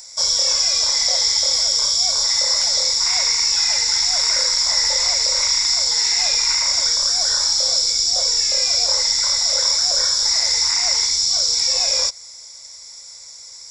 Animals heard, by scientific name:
Boana albopunctata, Boana lundii, Physalaemus cuvieri, Physalaemus marmoratus